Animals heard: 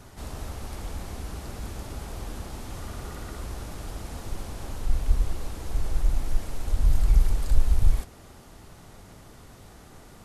unidentified bird